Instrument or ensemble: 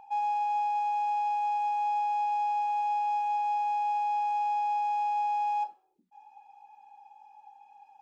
renaissance organ